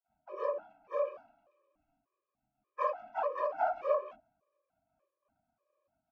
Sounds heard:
bark, dog, domestic animals and pets, animal